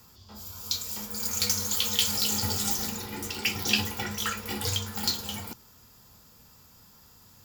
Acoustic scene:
restroom